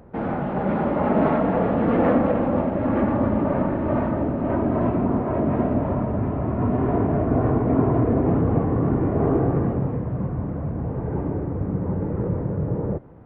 jets low pass
Four jet low pass recorded with a Zoom H4n. Processed to remove some background sounds.
afterburners, air, engines, fighters, flyby, flyover, jets, low, pass, planes, thrusters